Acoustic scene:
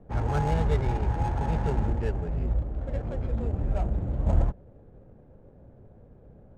car